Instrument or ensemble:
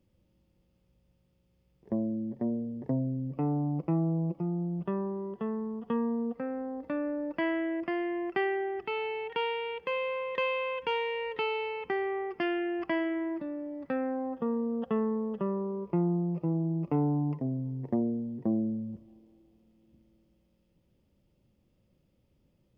electric guitar